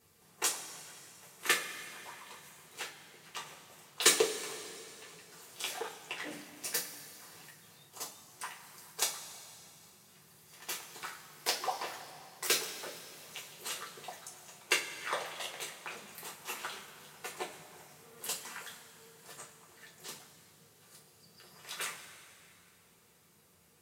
sound of footsteps while walking through a muddy swamp / pasos al caminar por una laguna fangosa